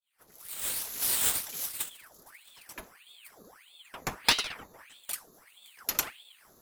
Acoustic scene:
kitchen